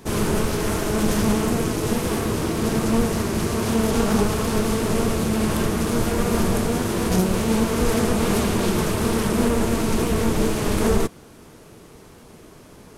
Bees airport
recorded in front of a beehive. 15 cm from the landing and starting area ;) Recorder: Olympus LS-5
insects, beehive